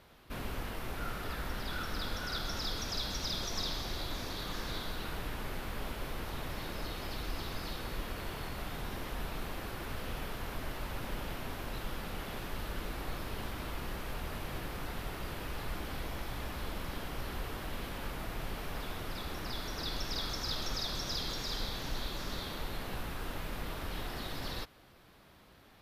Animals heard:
American Crow, Black-throated Green Warbler, Ovenbird